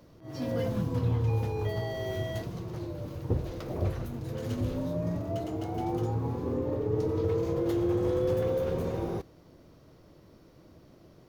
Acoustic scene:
bus